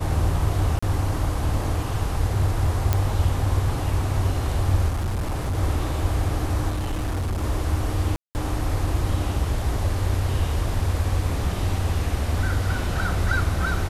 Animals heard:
American Crow